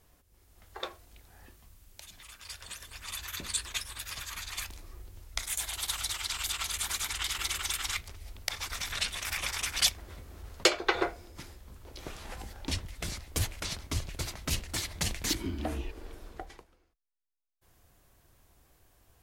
Suutari, veitsen teroitus / A shoemaker sharpening a knife with a hone and thong
Suutari teroittaa veistä kovasimella ja nahkahihnalla.
Paikka/Place: Suomi / Finland / Lappeenranta, Hujakkala
Aika/Date: 30.01.1972
Shoemaker, Tehosteet